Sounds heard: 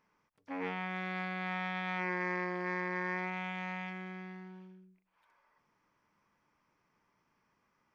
wind instrument and woodwind instrument, musical instrument, music